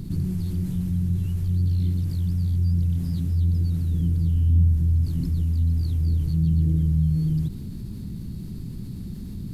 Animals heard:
Eurasian Skylark